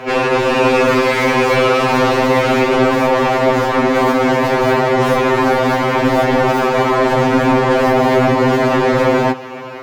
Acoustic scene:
subway station